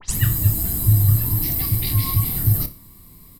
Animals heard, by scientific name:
Boana albopunctata, Physalaemus cuvieri